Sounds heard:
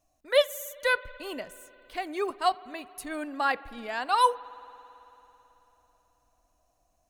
female speech and woman speaking, yell, speech, human voice, shout